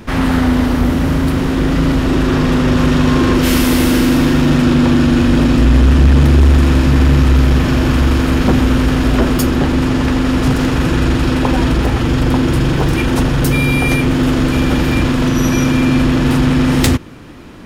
Recording of london bus road noise